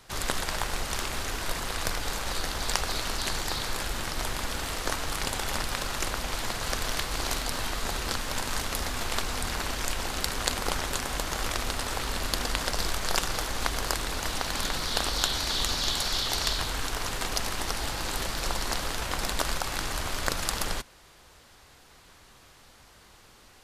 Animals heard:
Ovenbird